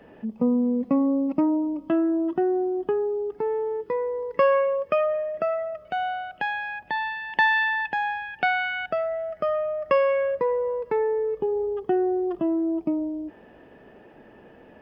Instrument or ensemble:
electric guitar